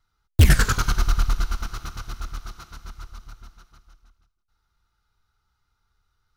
A synthesized high tech warp drive sound to be used in sci-fi games. Useful for when a spaceship is initiating faster than light travel.
sci-fi, warp, warp-drive, hyperdrive, futuristic, sfx, gaming, game, videogames, ftl, gamedeveloping, video-game, indiedev, gamedev, spaceship, indiegamedev, warpdrive, high-tech, games, science-fiction